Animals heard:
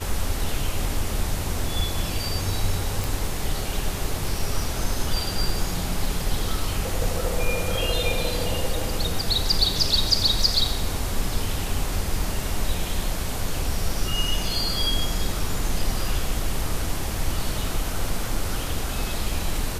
Black-throated Green Warbler, Brown Creeper, Hermit Thrush, Ovenbird, Red-eyed Vireo